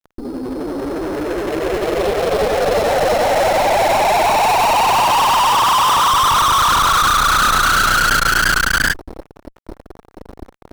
Bubble Noize
bubble, noize, digital